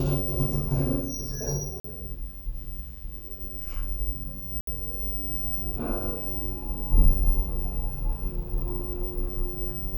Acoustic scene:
elevator